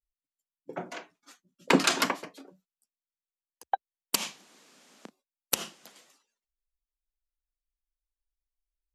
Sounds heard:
door open close, light switch